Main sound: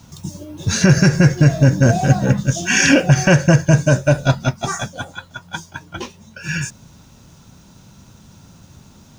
laughter